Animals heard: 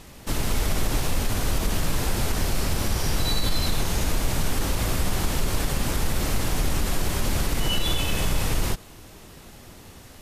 Black-throated Green Warbler, Hermit Thrush